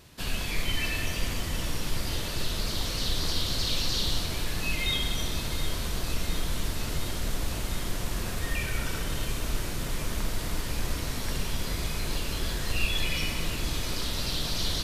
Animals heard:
Black-throated Green Warbler, Ovenbird, Rose-breasted Grosbeak, Wood Thrush